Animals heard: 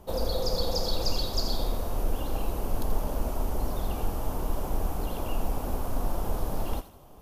Ovenbird, Red-eyed Vireo